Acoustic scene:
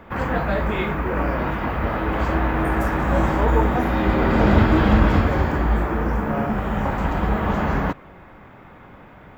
residential area